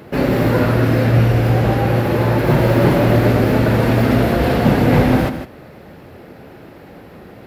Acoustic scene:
subway station